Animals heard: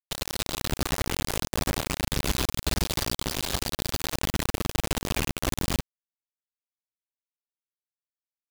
Gray Catbird, Ovenbird